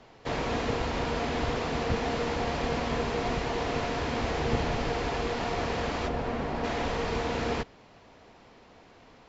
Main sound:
fan